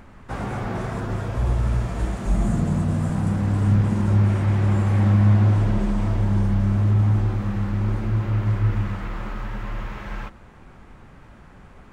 Street Noise
city, field-recording, noise, street, streets, traffic